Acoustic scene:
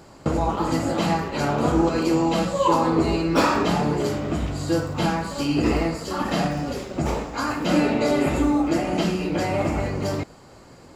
crowded indoor